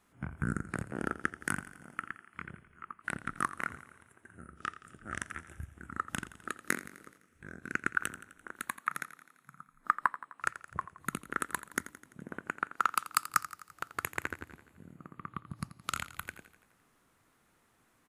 This sound was created by scraping against eachother the two hollow halfs of a plastic children surprise egg. Sound quality could be better. Recorded with the Samson C01U USB microphone and some noise reduction in Adobe Audition.